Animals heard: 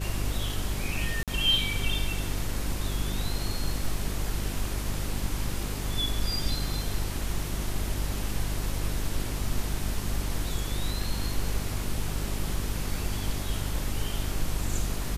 Eastern Wood pewee, Hermit Thrush, Scarlet Tanager